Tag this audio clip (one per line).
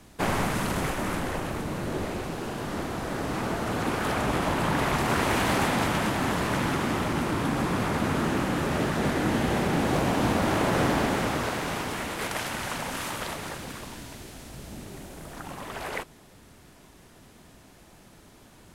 h4n
beach
ambience
zoom
field-recording
portugal
waves